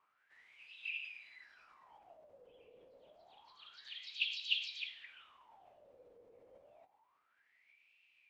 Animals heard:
Black-throated Green Warbler, Ovenbird, Red-eyed Vireo, Scarlet Tanager, Veery, White-throated Sparrow